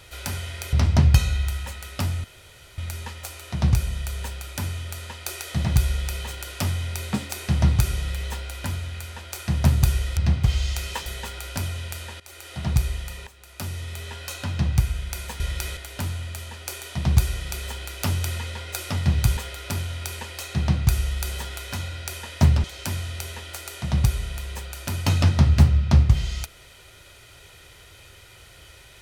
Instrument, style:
drum kit, latin